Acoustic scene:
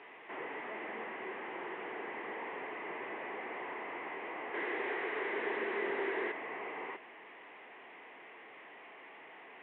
park